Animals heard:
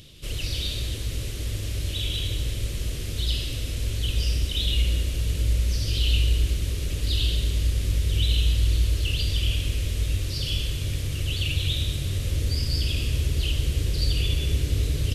Red-eyed Vireo